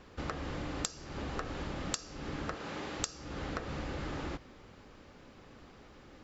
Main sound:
valve